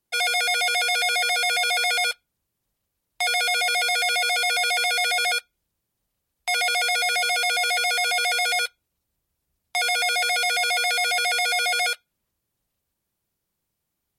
FX LuMu cellphone ringtone Huawei Y6 fx business T03
Cellphone ringtone
Model: Huawei Y6
Recorded in studio with Sennheiser MKH416 through Sound Devices 722
Check out the whole pack!